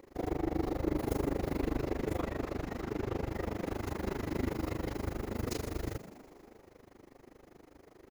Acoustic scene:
bus